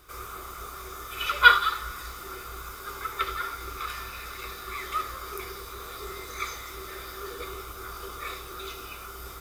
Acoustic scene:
residential area